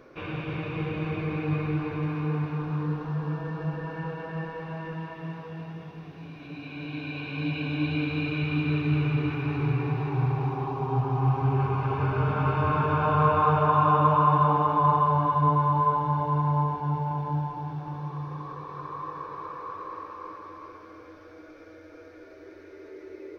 Spooky Ghost Sound
Originally my voice but slowed down so I sound like a ghost
evil, ghost, haunted, horror, nightmare, phantom, spectre, spooky